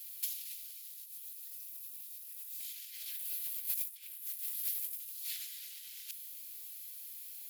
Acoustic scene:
restroom